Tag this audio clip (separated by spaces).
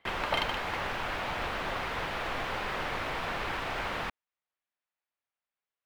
crash chaotic clatter